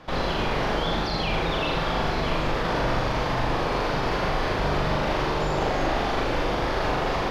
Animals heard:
Rufous-breasted Wren